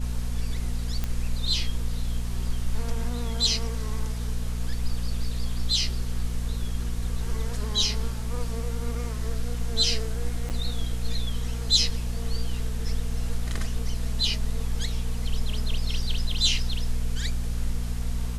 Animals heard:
Hawaii Amakihi